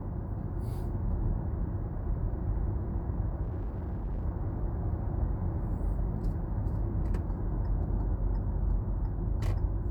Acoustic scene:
car